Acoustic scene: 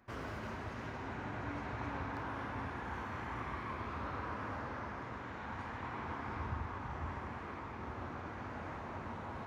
street